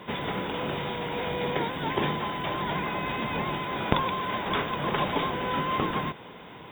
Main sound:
mosquito